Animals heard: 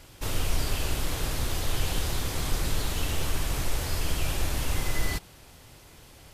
Hermit Thrush, Ovenbird, Red-eyed Vireo